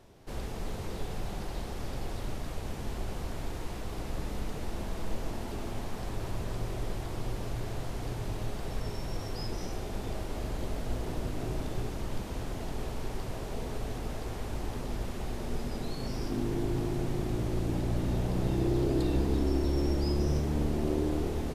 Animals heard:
Black-throated Green Warbler, Blue Jay, Ovenbird